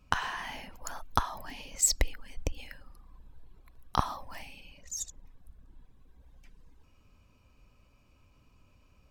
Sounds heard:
whispering, human voice